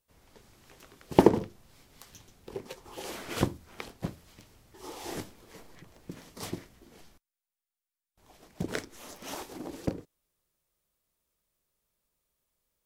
concrete 15d darkshoes onoff
Putting dark shoes on/off on concrete. Recorded with a ZOOM H2 in a basement of a house, normalized with Audacity.
step, steps, footsteps, footstep